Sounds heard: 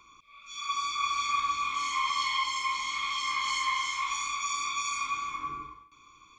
screech